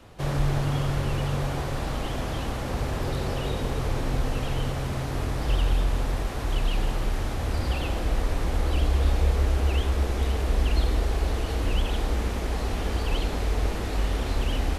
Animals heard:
Red-eyed Vireo